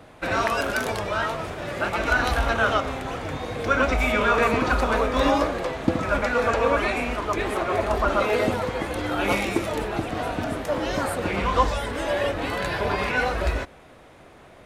domingo familiar por la educacion 07 - y va a caer
hay plata pal papurri y no para estudiar
y va a caer la educacion de pinochet
chile, crowd, domingo, educacion, estudiantil, familiar, movimiento, ohiggins, park, parque, publico, recital, santiago